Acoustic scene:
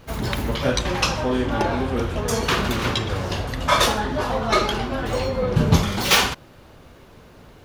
restaurant